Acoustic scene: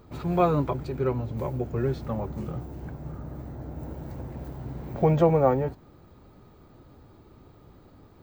car